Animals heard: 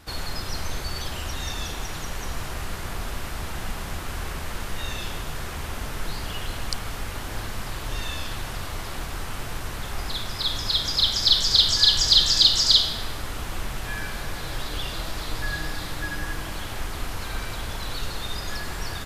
Blue Jay, Ovenbird, Red-eyed Vireo, Winter Wren